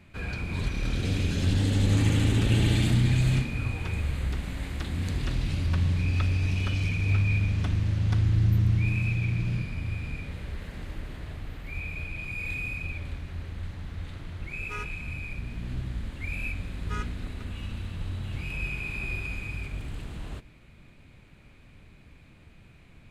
mongolian intersection 01
Standing at a busy intersection during rush hour in Ulaanbaatar, Mongolia. The traffic was coming from all directions and there was a traffic officer attempting to direct everything. Recorded with The Sound Professionals in-ear mics into a modified Marantz PMD661.
cars, whistle, asia, beep, city, trucks, traffic, mongolia, binaural, horns, noisy